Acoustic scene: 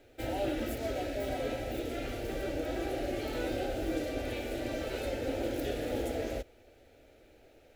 subway station